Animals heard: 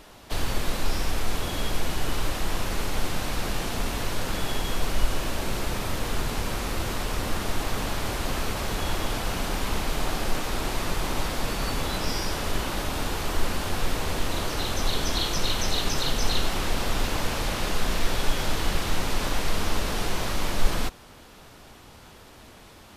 Black-capped Chickadee, Black-throated Green Warbler, Ovenbird